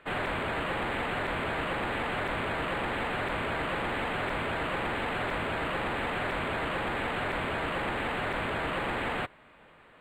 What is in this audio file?
Rocket Take-off Sound
A sound created by modifying white noise in Audacity to create a rocket-like sound.